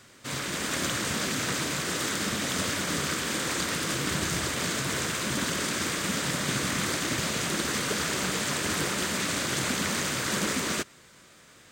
HC Bridge Spaced Omni's
A stereo recording using a pair of spaced omni's positioned around 30cm from the waters surface by a boom from the bridge. The mics were positioned centre of a concrete pillar with a different exit of the bridge to left and right giving good separation of water flow.
bridge, field-recording, river, valley, water, yorkshire